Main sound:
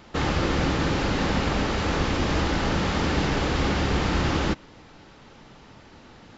valve